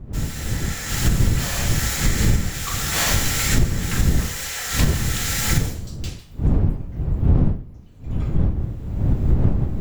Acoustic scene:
restroom